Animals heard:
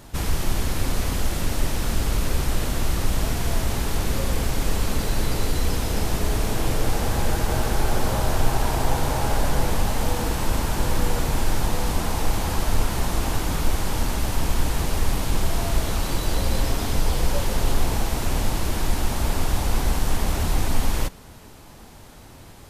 Golden-crowned Kinglet, Yellow-rumped Warbler